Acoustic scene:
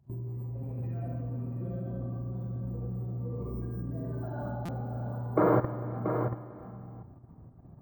cafe